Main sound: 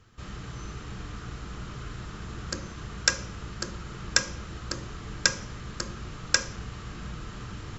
valve